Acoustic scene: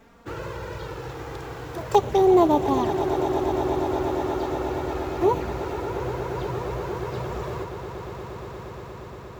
residential area